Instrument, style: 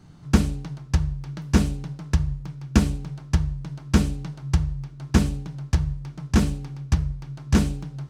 drum kit, rock